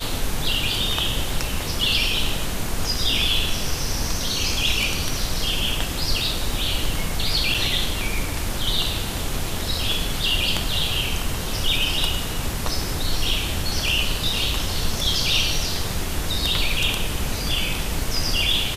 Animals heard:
Black-throated Blue Warbler, Ovenbird, Red-eyed Vireo